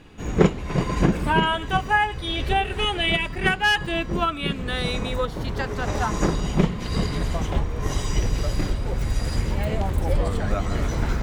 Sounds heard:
train, rail transport, vehicle